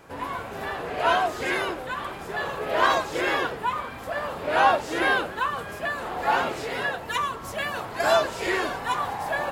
Crowd Protest March passing for Black Lives Matter 2020 in Toronto
contact for raw audio
2020, black-lives-matter, crowds, field-recording, hands-up-dont-shoot, march, no-justice-no-peace, protest, toronto